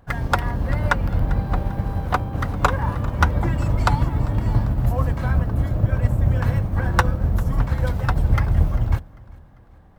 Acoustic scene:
car